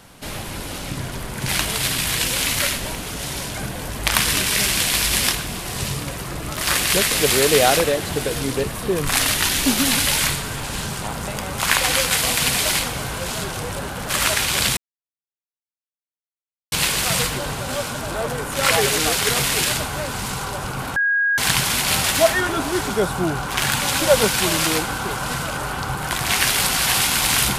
130926-005 Leicester Square Fountain
Sept 2013 recording of traffic at Leicester Square Fountain, London.
Part of an architectural student project investigating the city.
chatting, London, water